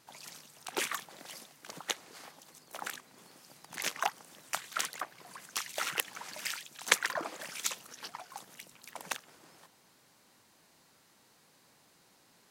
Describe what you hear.
wading a shallow pond / vadeando una laguna poco profunda
field-recording, nature, pond, water